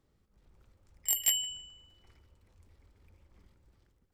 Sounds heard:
bicycle bell, bicycle, vehicle, alarm, bell